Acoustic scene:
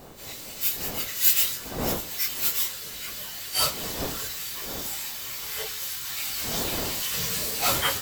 kitchen